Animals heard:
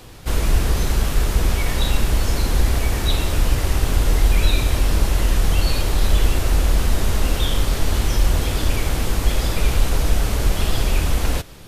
Red-eyed Vireo